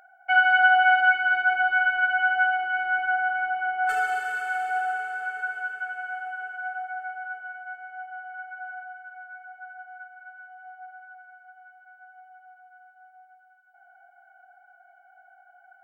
LAYERS 013 - FRYDAY is an extensive multisample package containing 128 samples. The numbers are equivalent to chromatic key assignment covering a complete MIDI keyboard (128 keys). The sound of FRYDAY is one of a beautiful PAD. Each sample is one minute long and has a noisy attack sound that fades away quite quickly. After that remains a long sustain phase. It was created using NI Kontakt 4 and the lovely Discovery Pro synth (a virtual Nordlead) within Cubase 5 and a lot of convolution (Voxengo's Pristine Space is my favourite) as well as some reverb from u-he: Uhbik-A.